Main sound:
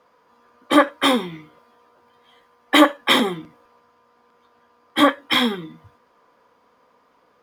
throat clearing